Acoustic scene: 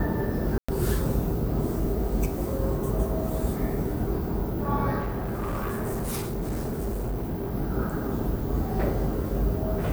elevator